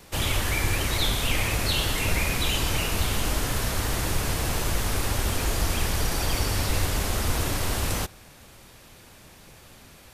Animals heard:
Black-headed Grosbeak, Orange-crowned Warbler